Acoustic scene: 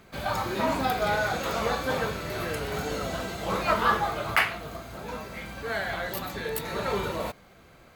crowded indoor